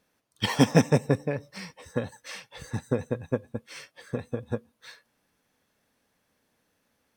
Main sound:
laughter